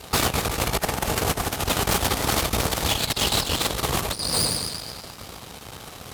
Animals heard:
Chestnut-sided Warbler, Eastern Wood pewee, Mourning Warbler